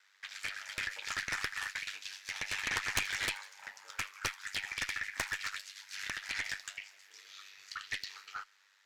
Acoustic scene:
restroom